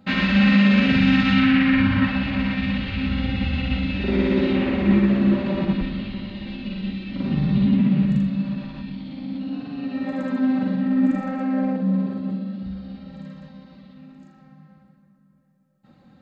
A brief abstract soundscape utilizing samples manipulated in Alchemy, recorded live to disc in Logic and processed in BIAS Peak.
abstract, electronic, feedback, processed, resonance, soundscape